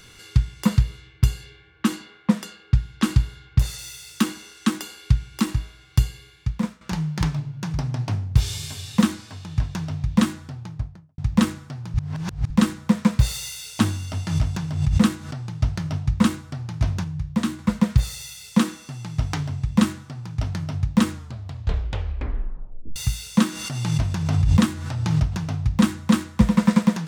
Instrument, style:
drum kit, rock